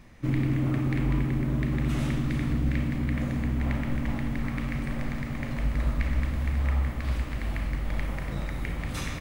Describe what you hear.
Balloon burst 2 at NationalTheatret Stasjon, Oslo
More on the location can be found at my Acoustic Engineering Blog where I also do an acoustic analysis of the balloon burst. The first major reflection in this recording was very slightly clipped.
balloon, burst, flutter-echo, norway, oslo, sound-sculpture, train-station